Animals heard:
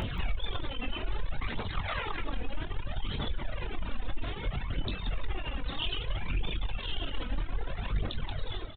American Robin, Eastern Chipmunk, Hermit Thrush, Scarlet Tanager